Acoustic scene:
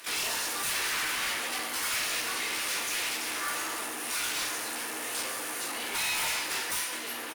cafe